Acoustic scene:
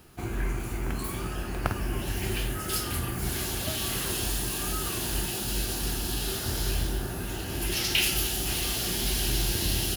restroom